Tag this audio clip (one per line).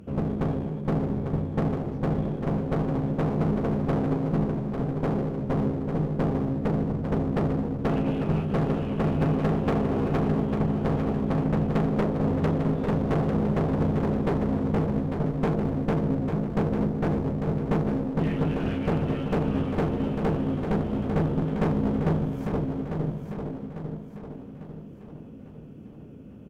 royal-place
india
ladakh
gompa
field-recording
monk
stok
sutra
drum